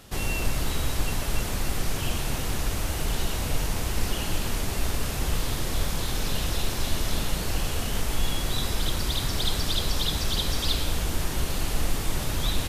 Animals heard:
Hermit Thrush, Ovenbird, Red-eyed Vireo